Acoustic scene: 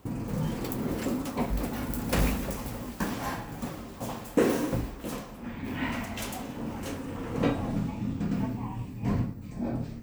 elevator